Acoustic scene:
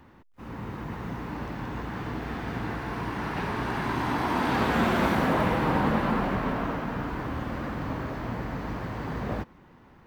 residential area